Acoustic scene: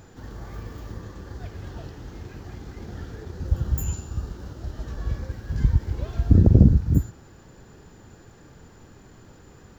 residential area